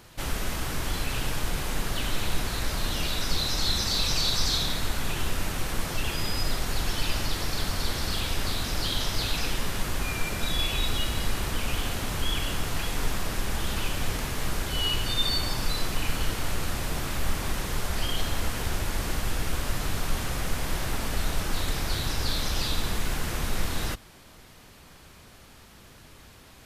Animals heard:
Blue-headed Vireo, Hermit Thrush, Ovenbird, Red-eyed Vireo